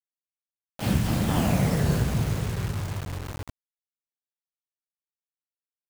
Dragon Roar
Dragon scream made from voice and effects in Audacity. Mostly time skew used. These tutorials allow you making similar sounds: Monster Laugh, Monster Voice, Lion Roar.
creature, creep, dinosaur, dragon, enemy, evil, game-design, moan, monster, roar, scream